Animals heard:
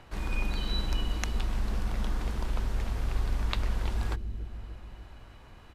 Hermit Thrush